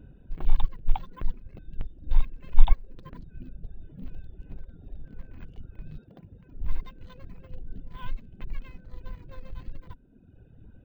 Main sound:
mosquito